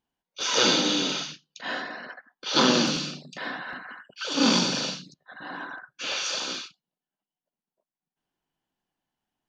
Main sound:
sniff